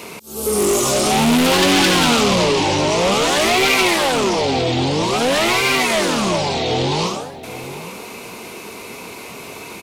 Alien Siren
This is a light wave pad on FL Studio 9 (demo) that I warped and tinkered with until I got it to sound like this.